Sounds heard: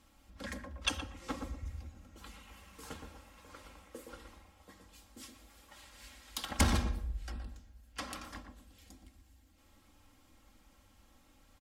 door open close, footsteps, window open close